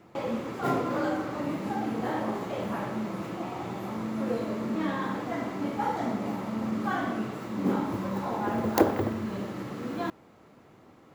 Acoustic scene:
crowded indoor